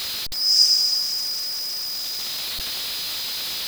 flower blossom for game
android, arcade, delay, effect, event, game, mobile, reverb, sfx, sound, sound-design, synth